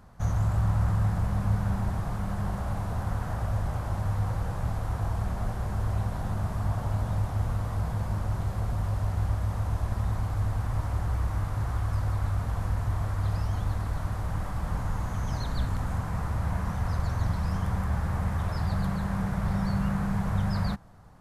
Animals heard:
American Goldfinch, Blue-winged Warbler